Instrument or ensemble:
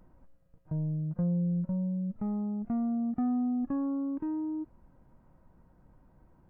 electric guitar